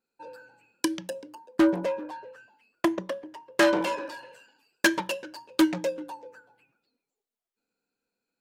Pringle rhythm - Bird Twirl
hitting a Pringles Can + FX